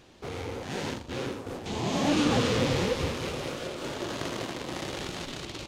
Sound of squeezed gym plastic ball